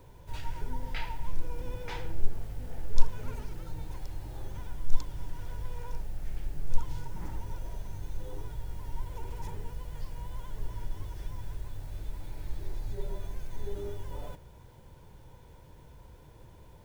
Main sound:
mosquito